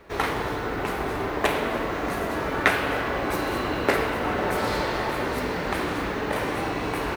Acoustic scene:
subway station